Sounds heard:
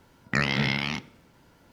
livestock and farm animals and working animals, animal